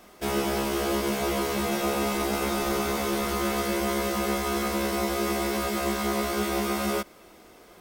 Image Sonification 008
Image exported to Raw format with the Photoshop application, imported to audacity which has been modified.
audacity, audification, effect, hard-sync, image-sound, raw